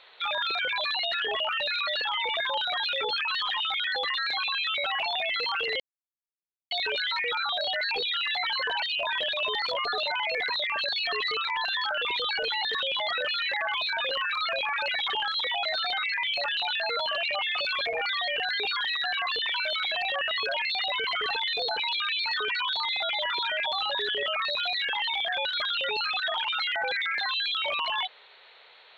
testing new generator. this one seems to imitate robot talk sfx.